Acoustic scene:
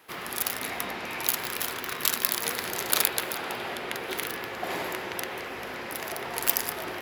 subway station